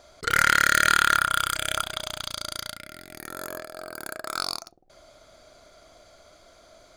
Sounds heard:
burping and eructation